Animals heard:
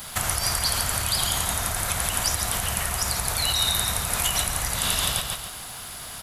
Gray Catbird, Red-winged Blackbird